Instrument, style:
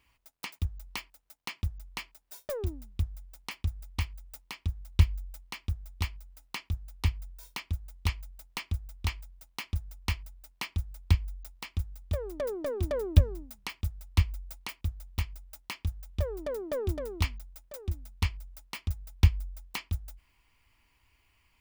drum kit, latin